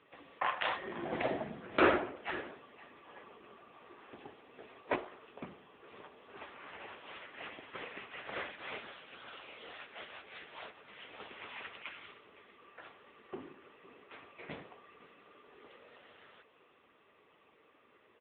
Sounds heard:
cutlery dishes, wardrobe drawer open close